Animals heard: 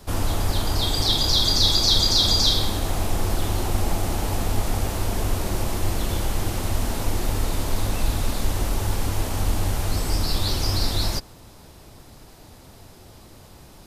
Blue-headed Vireo, Common Yellowthroat, Ovenbird